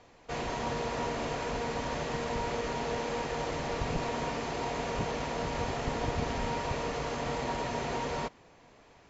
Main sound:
fan